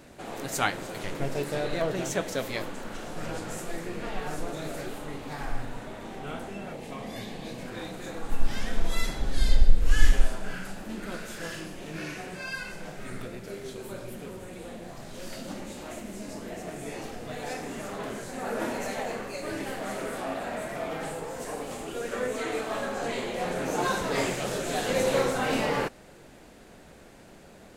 Walking in and around busy exhibition in Tate Britain
Gallery, Footsteps, Ambience, Art